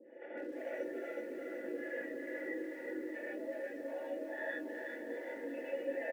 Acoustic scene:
subway